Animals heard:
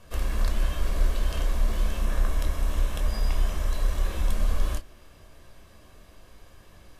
Hermit Thrush, Red-breasted Nuthatch